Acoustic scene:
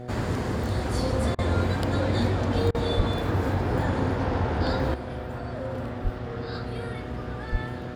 street